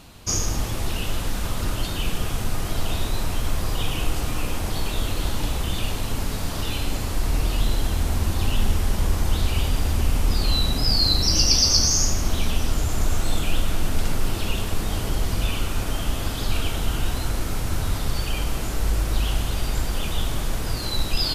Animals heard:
Black-throated Blue Warbler, Black-throated Green Warbler, Blackburnian Warbler, Eastern Wood pewee, Red-eyed Vireo